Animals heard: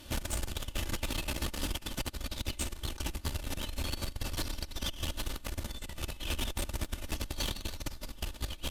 Black-throated Blue Warbler, Chestnut-sided Warbler, Eastern Chipmunk, Eastern Wood pewee, Red-eyed Vireo